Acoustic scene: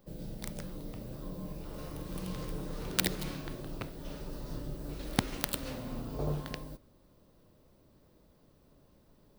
elevator